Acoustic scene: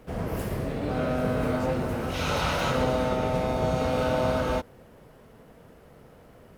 subway station